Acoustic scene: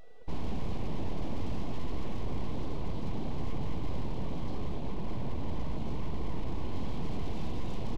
street